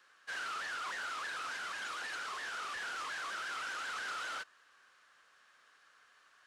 Various recordings of different data transmissions over shortwave or HF radio frequencies.